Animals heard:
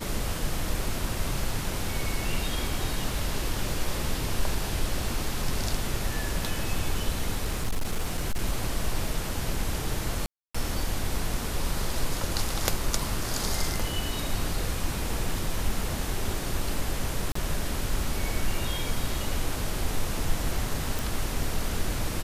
Hermit Thrush